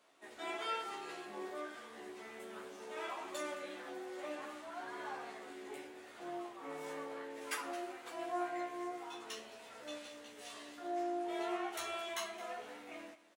Recorded: February 2022
Location: Fancy Restaurant
Content: Restaurant sounds and ambiance with jazz music in background